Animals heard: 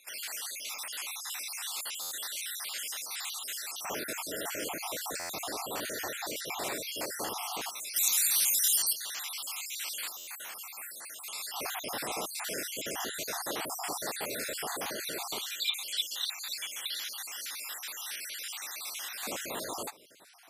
Hermit Thrush, Ovenbird